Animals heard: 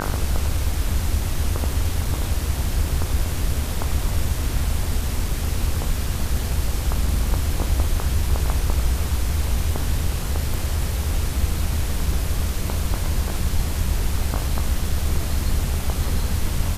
Red Crossbill